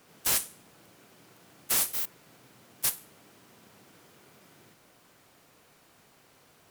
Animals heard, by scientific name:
Isophya modestior